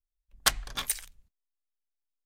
ammo reload
The sound of a gun being reloaded.
ammo, gun, reload